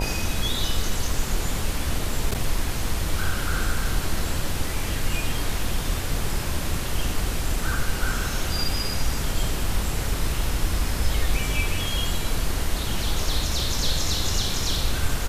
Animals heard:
American Crow, Black-throated Green Warbler, Blackburnian Warbler, Hermit Thrush, Ovenbird, Swainson's Thrush